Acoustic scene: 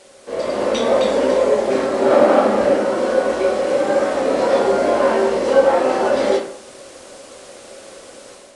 restaurant